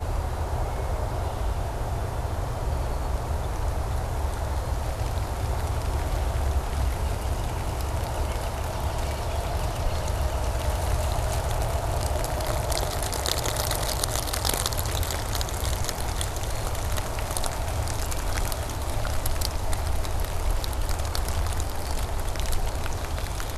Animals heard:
Northern Flicker